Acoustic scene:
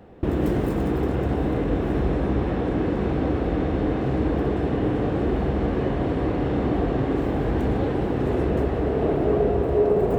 subway